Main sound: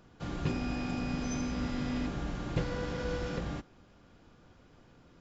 slide rail